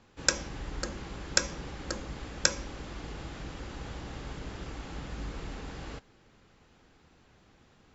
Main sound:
valve